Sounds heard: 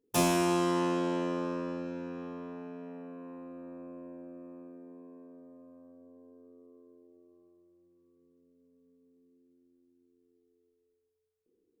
keyboard (musical), musical instrument, music